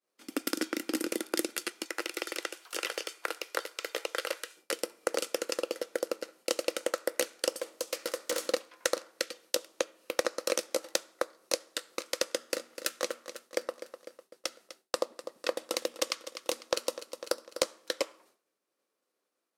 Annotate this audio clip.
a close up recording of popcorn popping in a metal pot on an open burner
close-up, loud, metal, open, popcorn, popping, pot, stove-top